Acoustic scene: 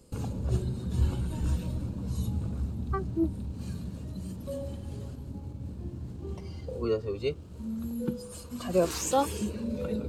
car